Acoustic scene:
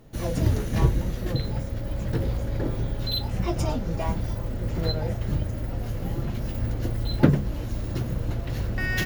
bus